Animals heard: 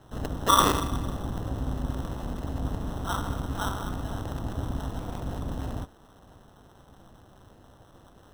American Crow, Blue Jay